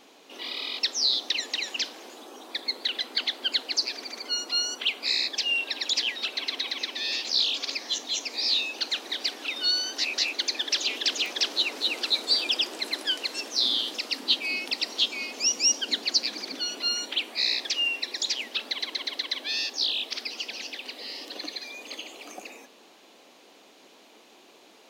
20060607.bird.gone.nuts
a bird singing like crazy and in a hurry. Don't know which species, but each time I listen to this song it makes me laugh. Recorded in Pine woodland near Hinojos, Huelva (South Spain). Sennheiser ME66 > Shure FP24 > iRiver H120(rockbox) / un pájaro que canta como loco y con muchísima prisa. Me troncho cada vez que lo oigo
birds, donana, environmental-sounds-research, field-recording, forest, nature, spring